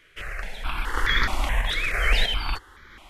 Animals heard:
Apapane, Hawaii Elepaio